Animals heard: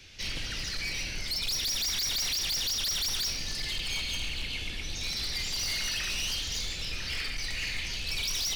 Hawaii Amakihi, Iiwi, Omao